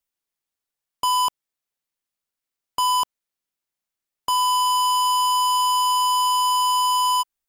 A sound similar to a flatline. Tones and silence generated in Audacity.